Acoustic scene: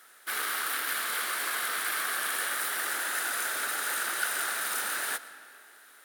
park